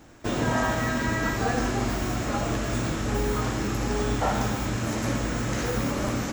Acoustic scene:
cafe